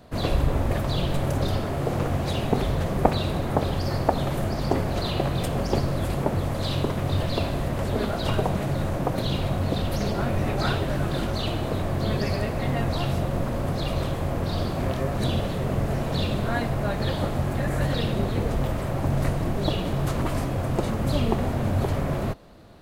0231 Street birds
Birds. People talking in Spanish and walking.
20120324
birds, caceres, field-recording, footsteps, spain, spanish, voice